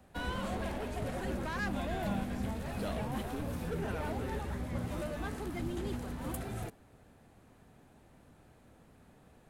gratiferia quinta normal sab 23 jul 06
cl, trade, gratiferia, people, market, outdoor, normal, festival, field, fair, park, quinta